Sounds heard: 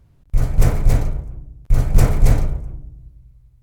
knock, door, domestic sounds and home sounds